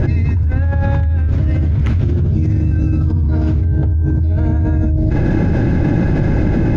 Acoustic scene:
car